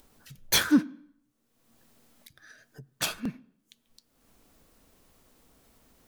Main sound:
sneeze